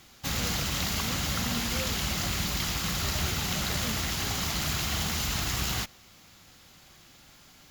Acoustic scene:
park